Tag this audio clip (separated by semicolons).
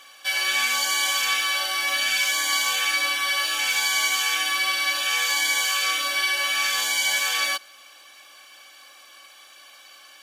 teleport; spell